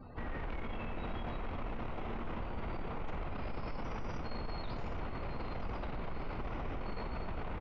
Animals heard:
Black-throated Green Warbler, Hermit Thrush, Yellow-rumped Warbler